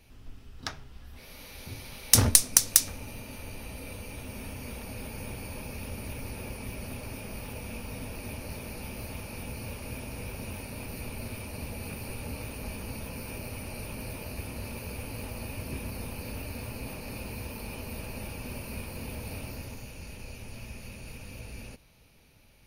Igniting the strongest gas burner on my range, recording the flames at various strengths